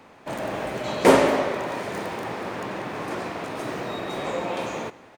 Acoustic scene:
subway station